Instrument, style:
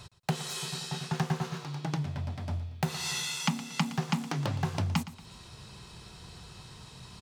drum kit, neworleans